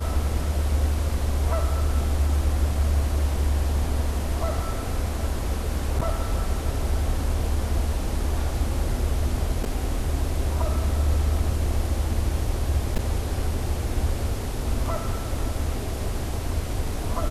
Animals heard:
Canada Goose